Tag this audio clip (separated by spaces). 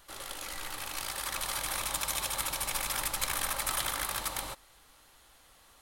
electric sander plastic power tool